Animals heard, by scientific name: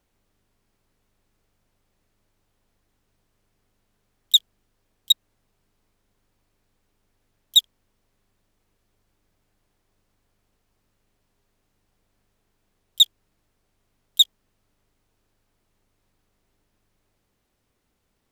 Eugryllodes escalerae